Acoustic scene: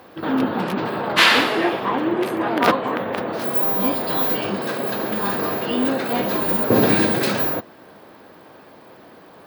bus